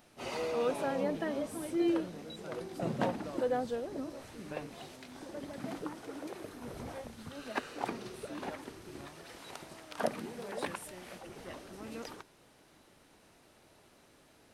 Onboard ambiance during a whale watching excursion at Parc National Forillon, at the very tip of Gaspe Peninsula in Quebec, Canada. You can listen to the whales breathing, as well as beeps from cameras and French speaking people in rapture. This was recorded with a Canon camcorder.